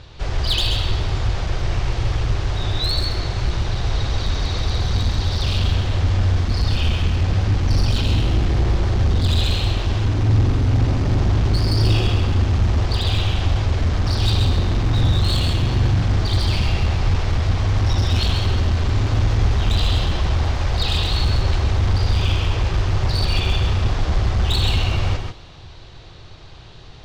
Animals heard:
Eastern Wood-Pewee, Ovenbird, Red-eyed Vireo